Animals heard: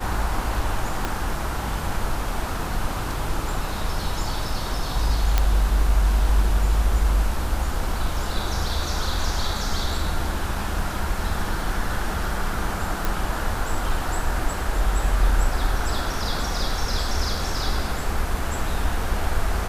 Ovenbird, Unknown